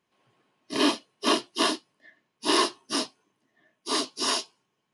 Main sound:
sniff